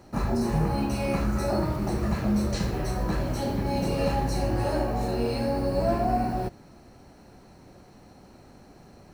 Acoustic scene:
cafe